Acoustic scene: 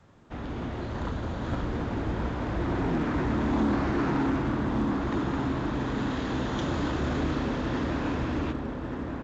street